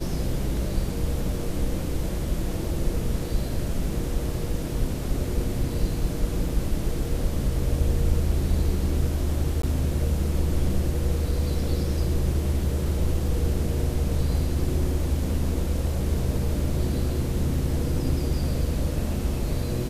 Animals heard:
Hermit Thrush, Magnolia Warbler, Northern Flicker, Yellow-rumped Warbler